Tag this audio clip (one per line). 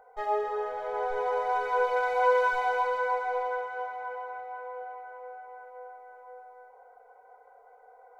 soft
ambient
liquid
jungle
synth
pad
sombre